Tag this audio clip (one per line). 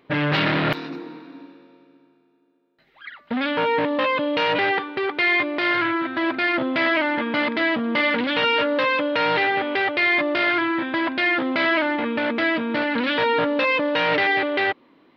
loop
blues
LesPaul
sample